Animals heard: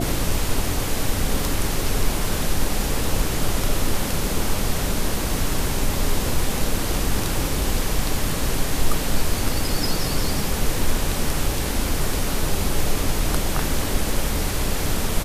Yellow-rumped Warbler